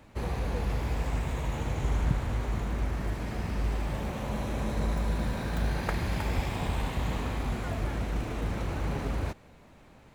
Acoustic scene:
street